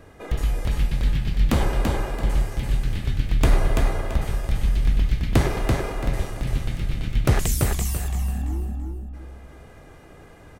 Cut off the last bit and you have a punchy kick drum loop....
atonal, beat, drum, percussive, quavers, semi, shot